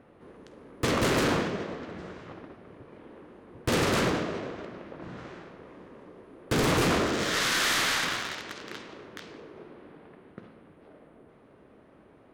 Due to the Corvid-19 pandemic all organised firework displays were cancelled to prevent large gatherings of people. Many private individuals held their own firework displays.
This recording was made with a DIY SASS microphone consisting of 2 x 4 EM-172 microphones.